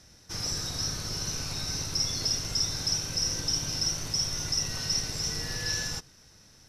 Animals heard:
Cinereous Tinamou, Cobalt-winged Parakeet, Piratic Flycatcher, unidentified bird